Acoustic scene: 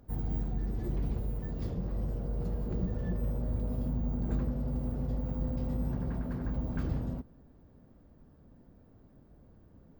bus